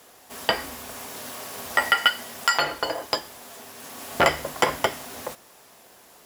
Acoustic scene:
kitchen